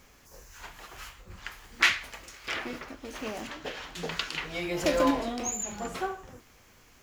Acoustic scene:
crowded indoor